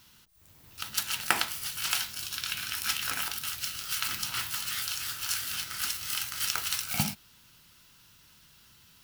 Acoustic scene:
restroom